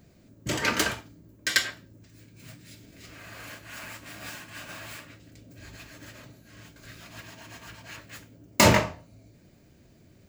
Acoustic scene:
kitchen